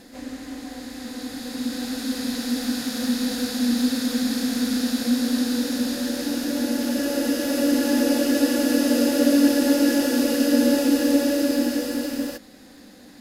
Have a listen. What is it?
An ethereal sound made by processing an acoustic sample.
scary, synthetic-atmospheres, blurred, atmospheric, spookey